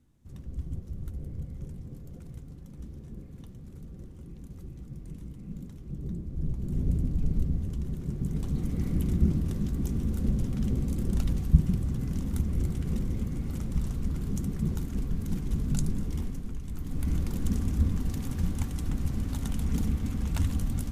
Recorded during a summer thunder storm with a t-bone SC400 condenser mic.
thunder-roll, thunder, thunder-storm, rain